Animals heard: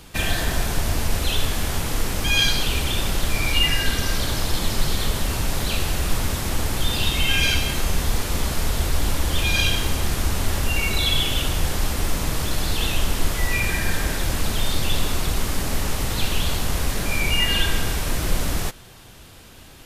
Blue Jay, Ovenbird, Red-eyed Vireo, Wood Thrush